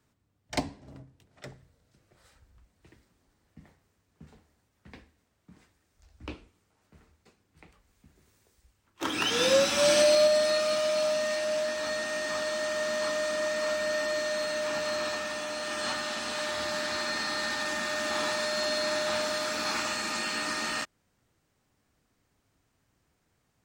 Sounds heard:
door open close, footsteps, vacuum cleaner